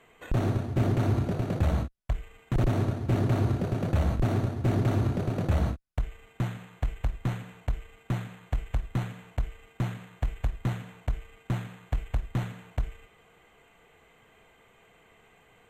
Micro Jammers Drums from 1993 by Cap Toys Inc. Removed speaker and routed into Line-In of Zoom ZH1.